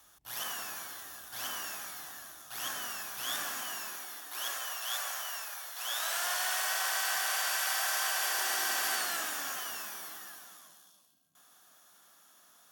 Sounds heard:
drill, power tool, tools